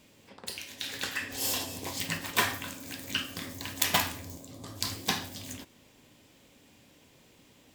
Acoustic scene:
restroom